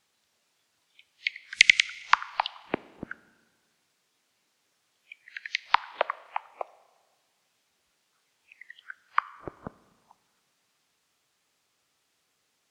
Bats in East Finchley
bats, Nature, location-recording